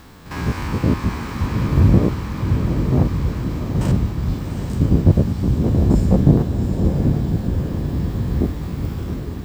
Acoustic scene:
street